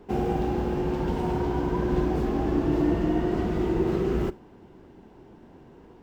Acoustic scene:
subway